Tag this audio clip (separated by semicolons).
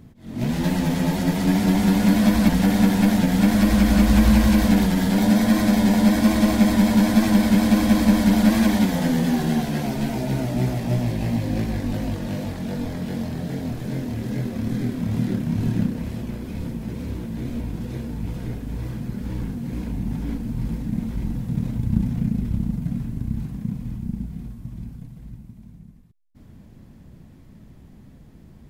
rotation; start; power-down; electric; rev; sci-fi; machine; revolution; power; power-up; spaceship; motor; engine; whiz; speed-up; stop; space; zip